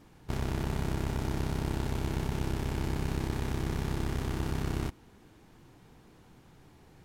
A fart that I maked for my GBJam entry, Guac-A-Mole.